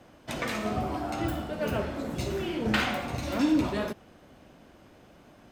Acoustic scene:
restaurant